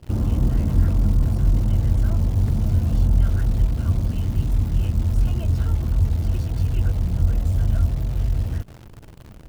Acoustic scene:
car